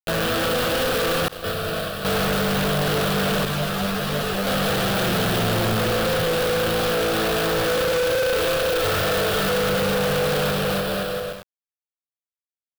sad orchestration with, Piano and string ensemble, created in Fl Studio, by twintunes
cinematic, piano, Sad